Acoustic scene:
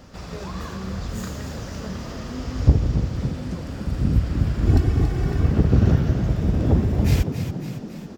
residential area